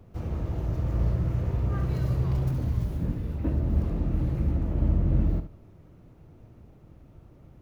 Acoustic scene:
bus